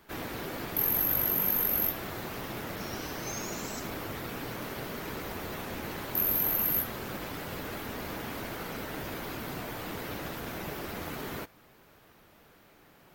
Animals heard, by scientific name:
Cyphoderris monstrosa